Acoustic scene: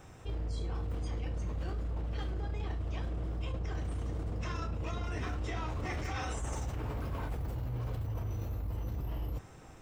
bus